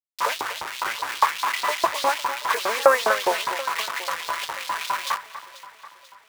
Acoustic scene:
car